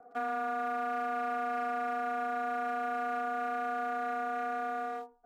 One of several multiphonic sounds from the alto sax of Howie Smith.
smith, multiphonic, sax, howie